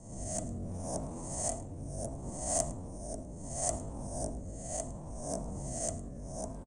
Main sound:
valve